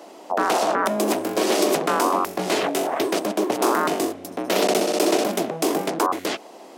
Crazy rhythm loop 120 BPM 005
First rhythmic layer made in Ableton Live.Second rhythmic layer made in Reactor 6,and then processed with glitch effect plugin .
Mixed in Cakewalk by BandLab.
abstract, broken, chaotic, crazy, drum, futuristic, glitch, loop, rhythm, rhythmic, scratch, sound